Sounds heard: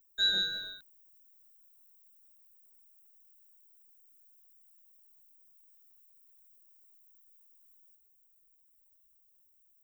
bicycle, vehicle